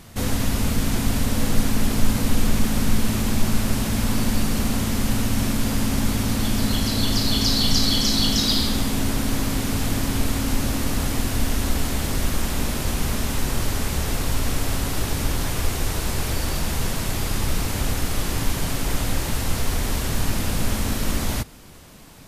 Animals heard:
Black-throated Green Warbler, Ovenbird